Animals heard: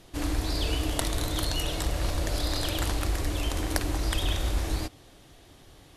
Eastern Wood-Pewee, Red-eyed Vireo